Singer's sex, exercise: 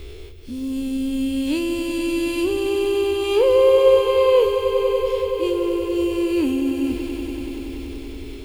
female, arpeggios